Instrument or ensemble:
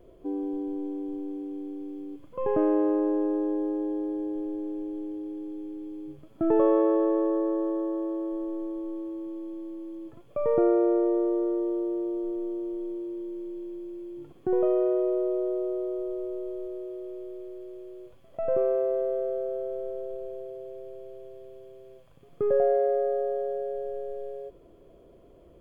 electric guitar